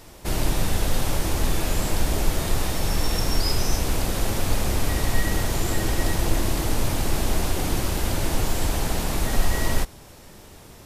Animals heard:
Black-throated Green Warbler, Blue Jay, Cedar Waxwing